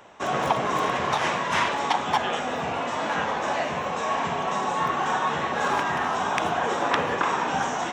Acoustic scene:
cafe